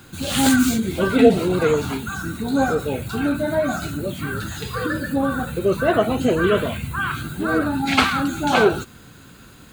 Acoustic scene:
park